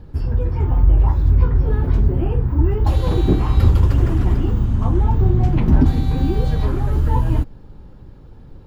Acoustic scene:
bus